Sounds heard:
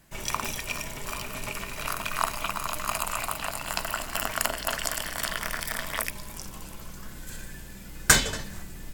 boiling, liquid